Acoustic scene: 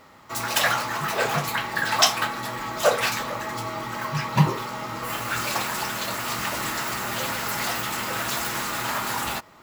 restroom